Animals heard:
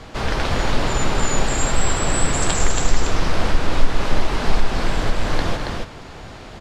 Golden-crowned Kinglet